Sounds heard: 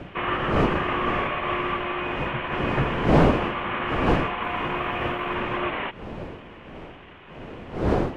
footsteps, vacuum cleaner